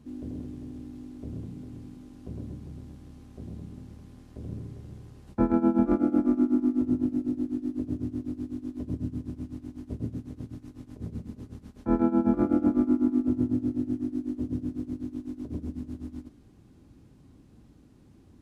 I have some books aboutlost civilizations. North American natives, called indians by stupidwhite men, were badly treated by immigrants from Europe. Thousands of natives were killed by the white intruders, who meant they had found new land. The fact that there were 1,000,000 'indians' already living there was